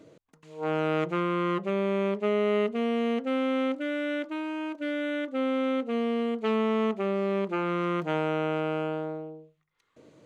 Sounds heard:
wind instrument and woodwind instrument, musical instrument, music